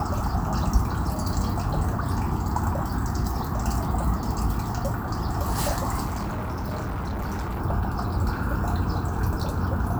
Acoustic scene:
park